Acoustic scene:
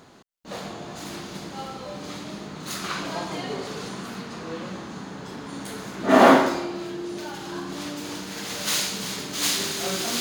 restaurant